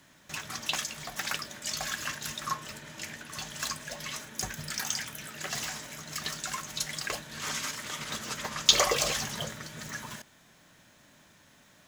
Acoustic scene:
kitchen